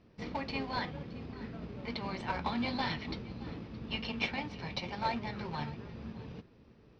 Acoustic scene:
subway